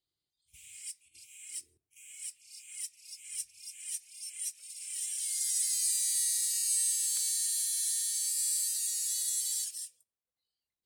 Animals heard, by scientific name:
Acanthoventris drewseni